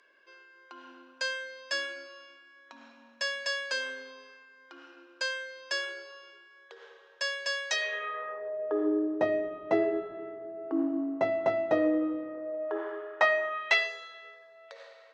My Song 11
Smooth rap melody.
It’s T0X1C!